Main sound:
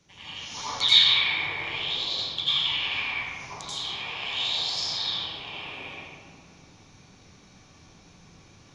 cat meow